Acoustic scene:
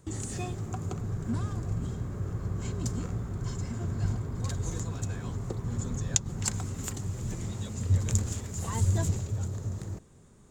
car